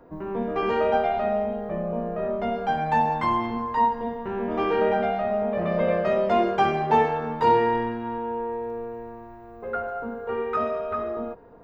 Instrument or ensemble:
solo piano